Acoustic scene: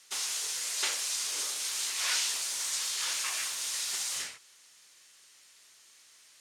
restroom